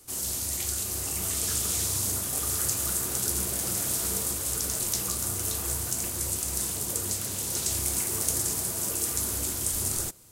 Shower On Off
shower turning an & off;
recorded in stereo (ORTF)